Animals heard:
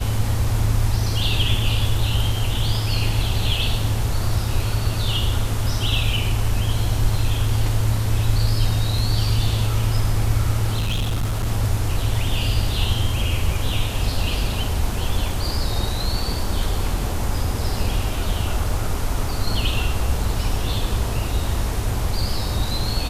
American Crow, Eastern Wood pewee, Red-eyed Vireo, Scarlet Tanager